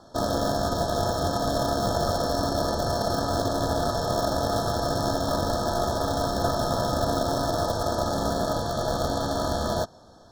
airplane-interior-rullaggio2-taxiing2
this bank contains some cabin recordings by a contact mic placed in different locations.
recorded by a DY piezo mic+ Zoom H2m